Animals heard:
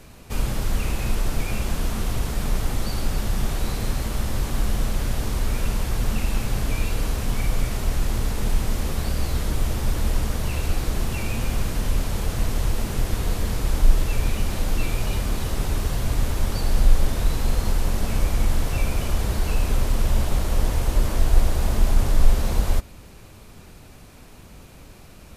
American Robin, Eastern Wood pewee, Ovenbird